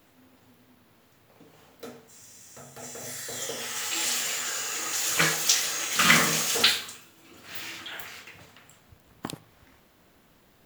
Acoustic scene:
restroom